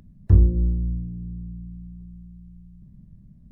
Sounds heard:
bowed string instrument, musical instrument, music